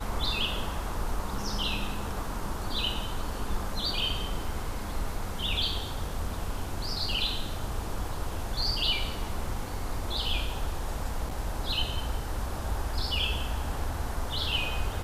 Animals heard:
Red-eyed Vireo